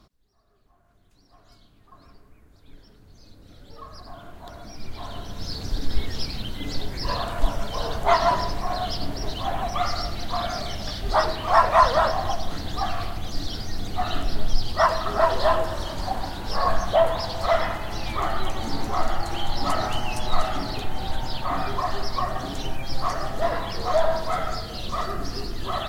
sound of garden in the center of village
panska, dogs, garden, birds, spring, morning, birdsong, nature, bird, ambience